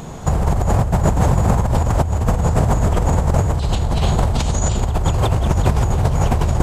bidding the birds farewell
Leaving the birds while recording made during early morning walk through a nature trail with the Olympus DS-40/Sony Mic.